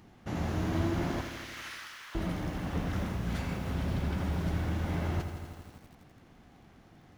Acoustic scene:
bus